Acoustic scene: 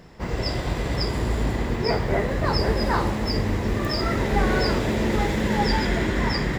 residential area